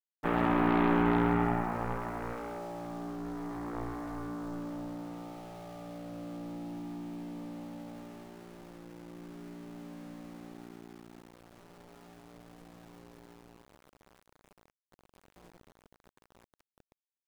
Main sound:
piano